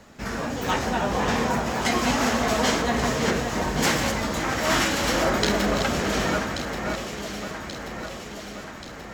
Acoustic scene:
restaurant